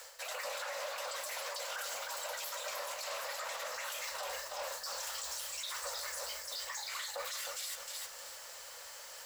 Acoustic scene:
kitchen